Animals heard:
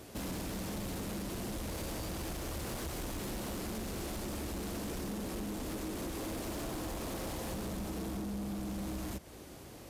Black-throated Green Warbler